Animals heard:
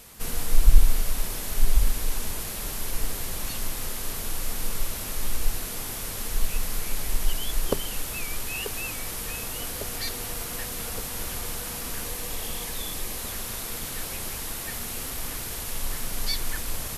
Erckel's Francolin, Hawaii Amakihi, Red-billed Leiothrix